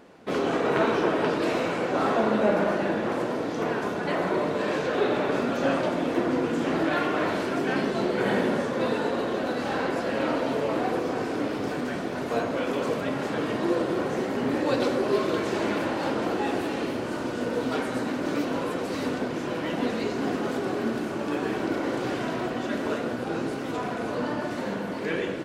Walla university
Lomonosov Moscow State University